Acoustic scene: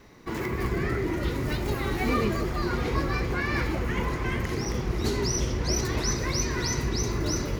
residential area